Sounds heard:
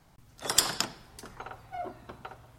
squeak